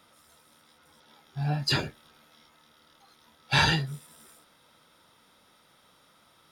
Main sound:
sneeze